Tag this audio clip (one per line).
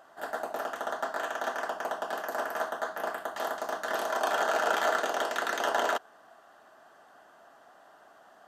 breakup
distortion
electric
electricity
feedback
guitar
miniamp
overdrive